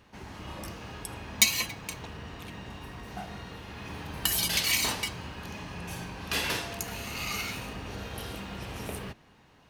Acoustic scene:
restaurant